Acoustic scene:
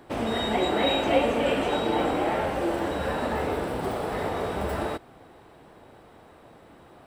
subway station